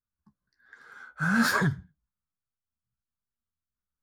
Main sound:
sneeze